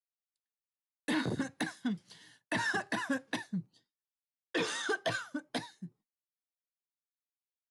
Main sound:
cough